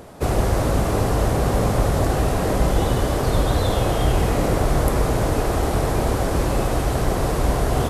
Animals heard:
Veery